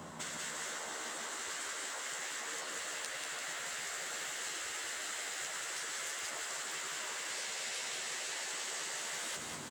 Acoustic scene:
street